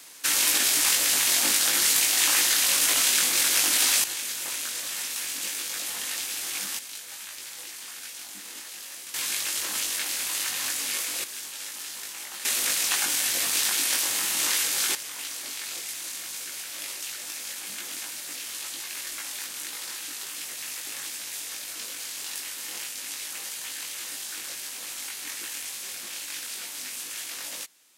Recording of the flow of water in a waterfall.
Lastly, if you appreciate my work and want to support me, you can do it here:
Buy Me A Coffee
ambiance, ambience, ambient, bird, birds, birdsong, brook, creek, europe, field-recording, flow, flowing, forest, melt-water, mountain, nature, relaxing, river, sardinia, spring, stream, trickle, water, waterfall, wild, woods